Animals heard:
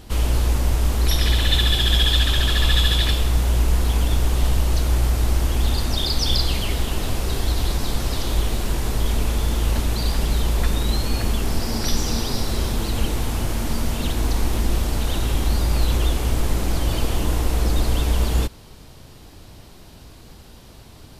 Chestnut-sided Warbler, Eastern Wood pewee, Hairy Woodpecker, Mourning Warbler, Ovenbird, Red-eyed Vireo